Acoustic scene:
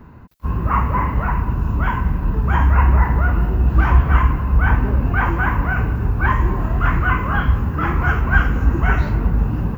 park